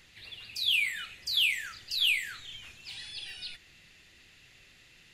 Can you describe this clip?
Bird call in spring
Collected on a spring morning in Chapel Hill, NC. Very prominent bird call emerges from a number of birds making noise. Recorded with Zoom H4n
chirp, bird